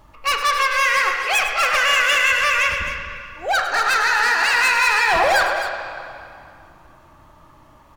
Grito Espantapajaros Animacion
Animacion, Grito, Espantapajaros